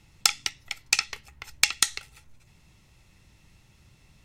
This is the sound of two sticks banging together. I used it for the sound of crutches banging into each other, but I think the sound works for anyone who is trying to recreate wood things hitting each other.
The sound was recorded on a Blue Yeti microphone recording into Audacity on a Mac and using two sticks from a carrom table to make the noise.
clack, hitting, knocking